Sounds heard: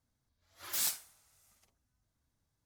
fireworks, explosion